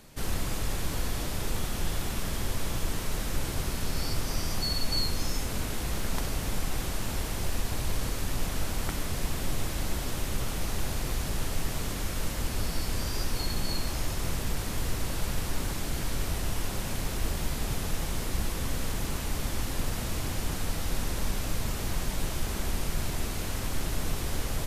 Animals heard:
Black-throated Green Warbler